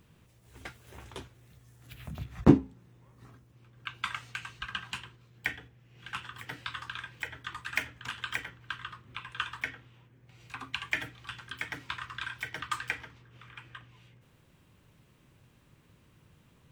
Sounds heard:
footsteps, keyboard typing